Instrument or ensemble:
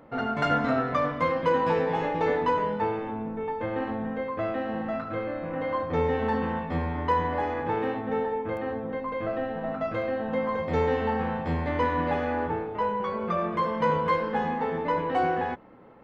solo piano